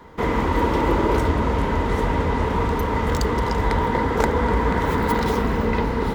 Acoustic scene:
residential area